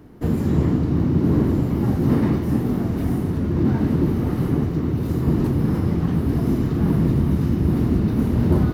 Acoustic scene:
subway